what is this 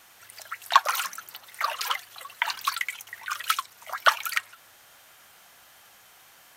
Foley, Street, Water, Washing, Plastic Drum
Street, Brighs, Knife, Water, Countryside, Close, Metal, Free, Plasticdrum